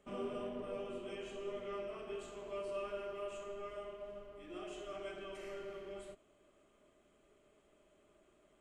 mass in croatian cathedral
I stumbled upon a very crowded mass in a large Gothic cathedral in Zagreb, Croatia. The leader is heard through church's sound system, the crowd is chanting live. Even if you are not Catholic it is overwhelming.
church, acoustic, field-recording, religion, prayer, mass, massive, cathedral